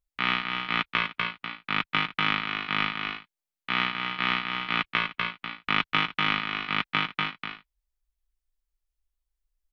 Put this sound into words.
bass f e dd 120bpm delay-11
bass, club, compressed, dance, distorted, dub-step, effect, electro, electronic, fx, house, loop, rave, synth, techno, trance